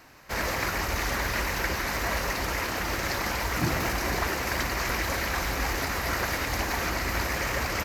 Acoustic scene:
park